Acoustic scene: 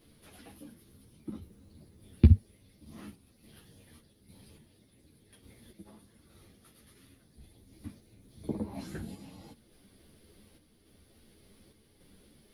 kitchen